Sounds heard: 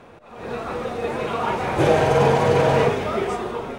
accelerating and revving and vroom, engine